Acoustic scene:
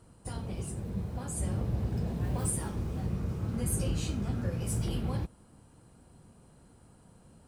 subway